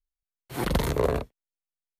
rub-handle-cardboard-box
10.24.16: A quick rub of an empty cardboard box (formerly a 12 pack of soda)
board, box, break, card, card-board, cardboard, carton, crunch, drum, eat, foley, handle, hit, natural, pack, package, rub, rubbing